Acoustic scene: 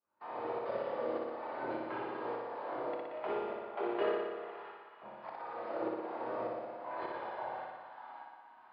kitchen